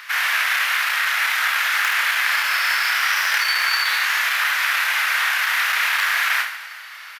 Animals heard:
Black-throated Green Warbler